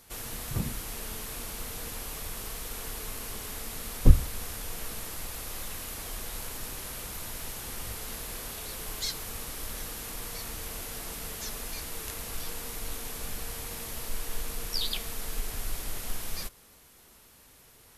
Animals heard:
Eurasian Skylark, Hawaii Amakihi